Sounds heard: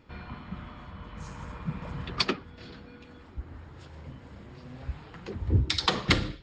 bell ringing, door open close